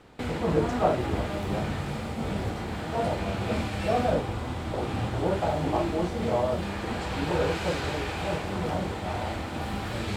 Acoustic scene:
crowded indoor